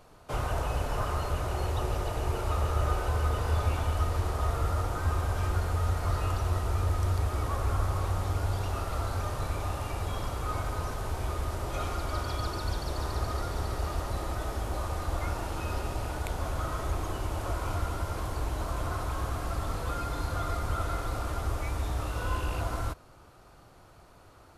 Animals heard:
Canada Goose, Northern Flicker, Red-winged Blackbird, Swamp Sparrow, Wood Thrush